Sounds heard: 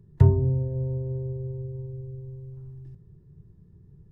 bowed string instrument, musical instrument, music